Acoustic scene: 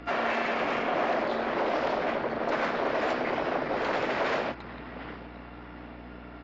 bus